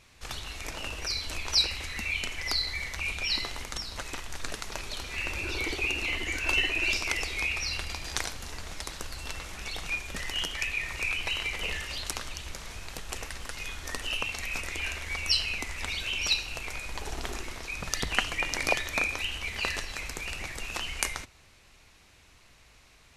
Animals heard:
Red-billed Leiothrix, Warbling White-eye